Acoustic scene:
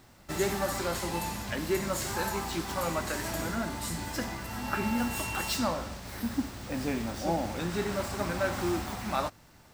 restaurant